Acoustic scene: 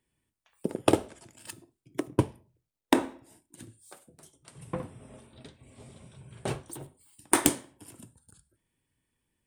kitchen